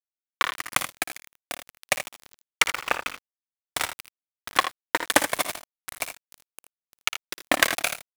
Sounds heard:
skateboard, vehicle